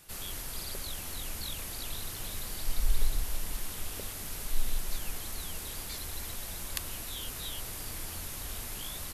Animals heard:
Eurasian Skylark, Hawaii Amakihi